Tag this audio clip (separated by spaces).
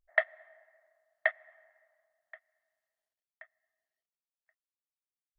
electronic slap